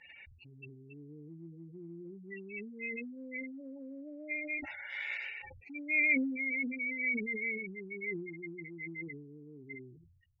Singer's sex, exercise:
male, scales